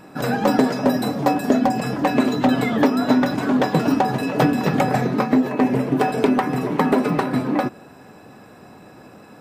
Recorded while walking through Jemaa el-Fnaa on IPhone 4S.